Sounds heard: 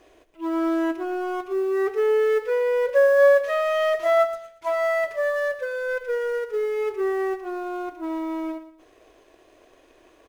wind instrument and woodwind instrument, musical instrument, music